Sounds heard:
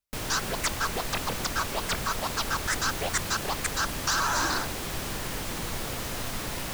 scratching (performance technique), musical instrument, music